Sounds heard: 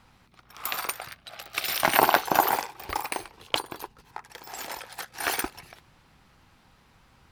tools